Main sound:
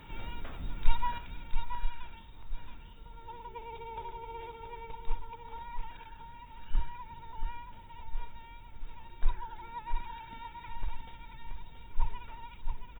mosquito